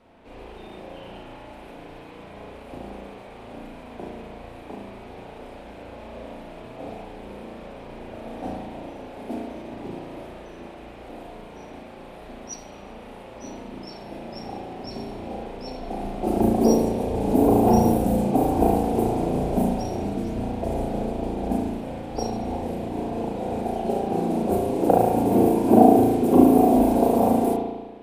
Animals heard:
Cinnamon-chested Bee-eater, Waller's Starling